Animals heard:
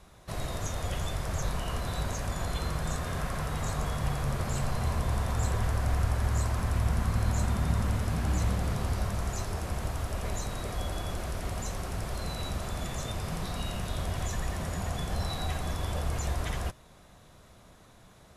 Black-capped Chickadee, unidentified bird